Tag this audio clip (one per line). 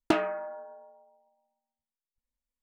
1-shot
drum
multisample
tom
velocity